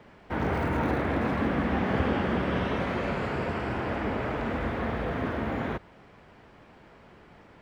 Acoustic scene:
street